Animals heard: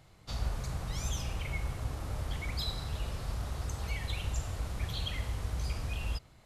Gray Catbird, Red-eyed Vireo